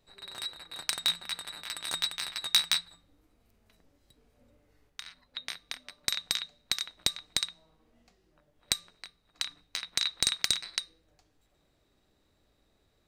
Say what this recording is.
Glass bottles dinging and then getting put back in their plastic box.
Recorded with Zoom H2. Edited with Audacity.
clang, cling, bottles, ting